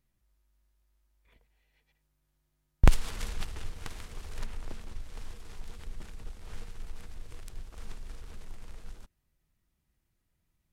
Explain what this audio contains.
Vinyl crackle and hum.
hum, vinyl